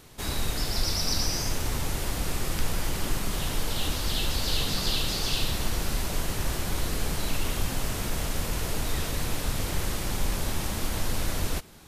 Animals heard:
Black-throated Blue Warbler, Eastern Wood pewee, Ovenbird